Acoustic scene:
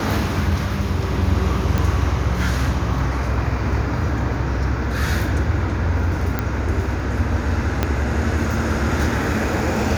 street